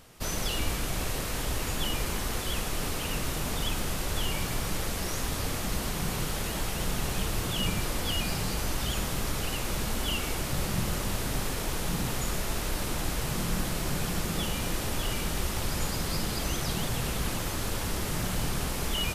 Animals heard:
American Robin, Black-throated Gray Warbler, Pacific-slope Flycatcher, Purple Finch